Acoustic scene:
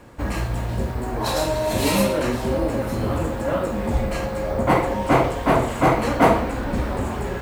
cafe